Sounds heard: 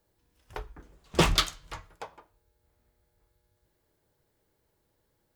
slam, door, domestic sounds and home sounds